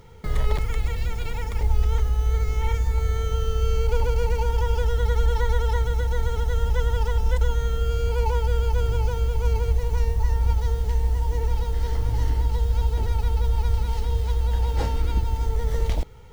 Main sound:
mosquito